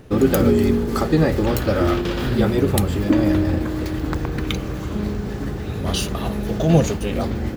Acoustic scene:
restaurant